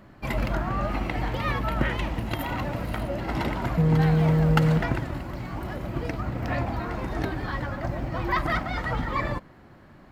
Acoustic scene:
park